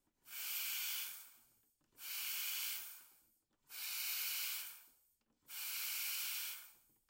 sound of steamer from a coffemaker